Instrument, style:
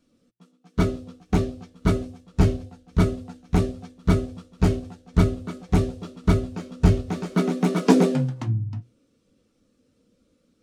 drum kit, rock